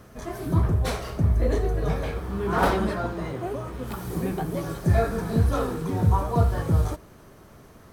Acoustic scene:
cafe